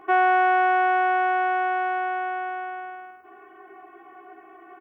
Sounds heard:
keyboard (musical), musical instrument, music